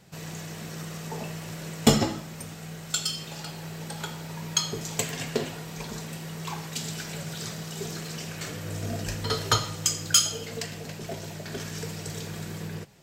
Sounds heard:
cutlery dishes, microwave, running water